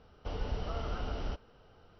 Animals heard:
Canada Goose